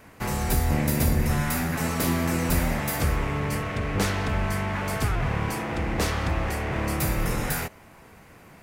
A short clip/loop from one of my original compositions.